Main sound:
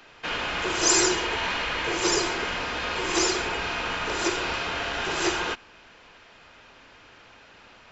slide rail